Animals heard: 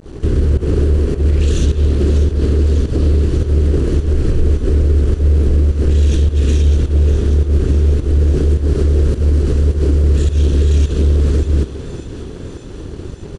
Blue Jay, Great Crested Flycatcher, Ovenbird